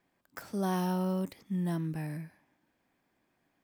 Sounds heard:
female speech and woman speaking, speech, human voice